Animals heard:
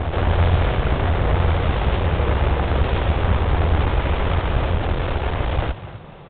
Red-eyed Vireo